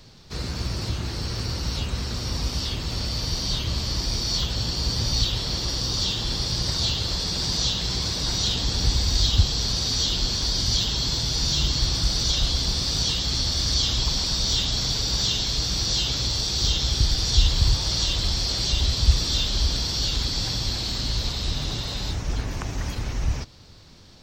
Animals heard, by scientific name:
Neotibicen pruinosus